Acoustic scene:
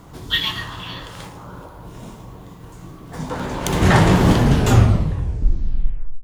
elevator